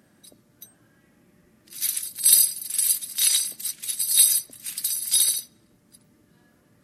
Real sound recording of raising and lowering a metal chain onto concrete. Speed of movement varies.